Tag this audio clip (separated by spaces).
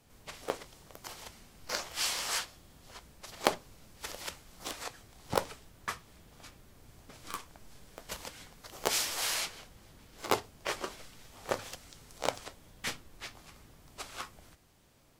steps footsteps footstep